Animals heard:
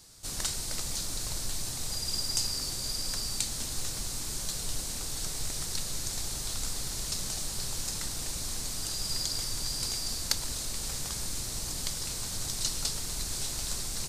Dark-eyed Junco